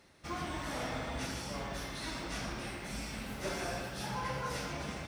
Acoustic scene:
cafe